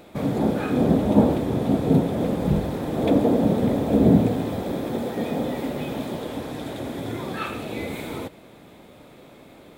A recording of a thunderstrike I got while sitting outside on the porch.